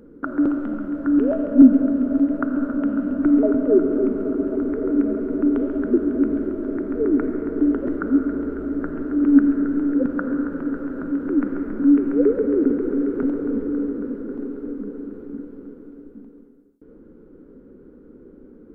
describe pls
hf-7307 110bpm Tranceform!
Another aquatic electronica interlude. Would do well in a worldbeat or chillout song. Made with TS-404.
loop, electro, electronica, interlude, chill